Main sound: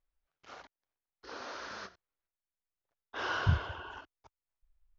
sigh